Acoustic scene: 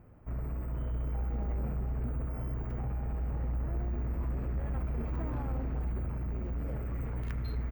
bus